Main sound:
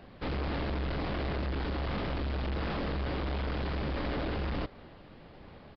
fan